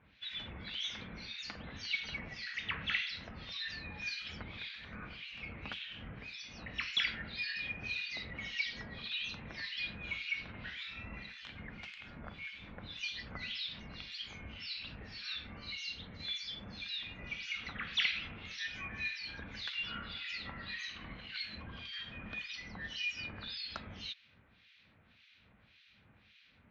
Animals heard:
Iiwi, Omao, Warbling White-eye